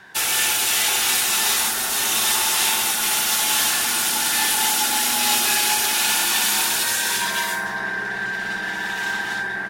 circular saw at a construction site
* circular saw for cutting stone on a construction site
* ambient noise: birds, voices, construction site
* distance to source: ~8m
* height above source: ~5m
* Post processing: none
* microphone: Samson C01
* cables: 2x 6m Sommer SC-THE Stage 22, Hicon Connectors
circular-saw, construction, construction-machine, construction-site, cutting, saw